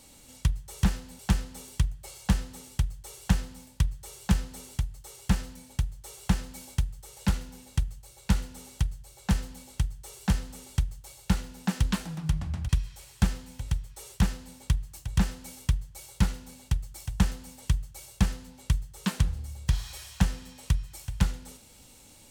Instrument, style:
drum kit, dance